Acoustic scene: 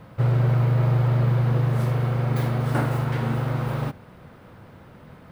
elevator